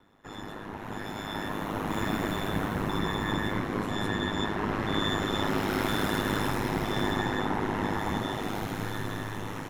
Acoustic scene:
residential area